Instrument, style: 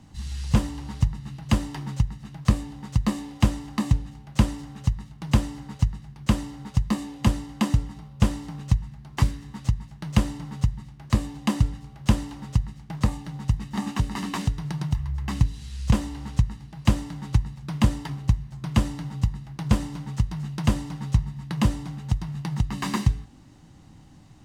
drum kit, rock